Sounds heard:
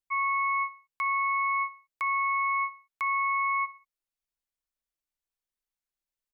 alarm, truck, motor vehicle (road), vehicle